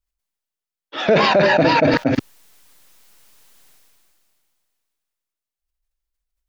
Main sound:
laughter